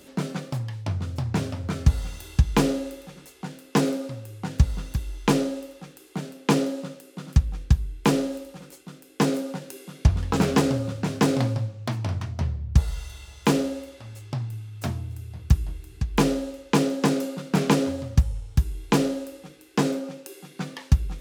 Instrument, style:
drum kit, rock